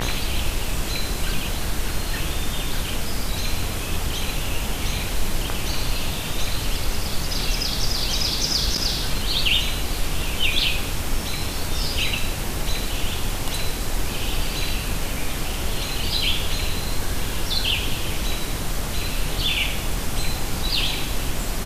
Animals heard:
American Crow, American Robin, Black-capped Chickadee, Black-throated Green Warbler, Eastern Wood pewee, Ovenbird, Red-eyed Vireo